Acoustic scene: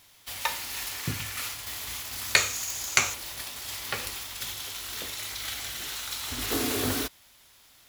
kitchen